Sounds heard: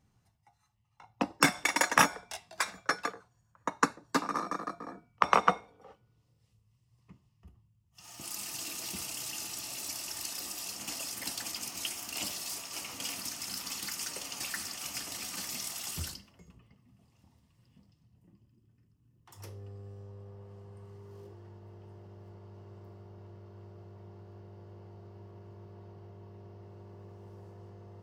cutlery dishes, microwave, running water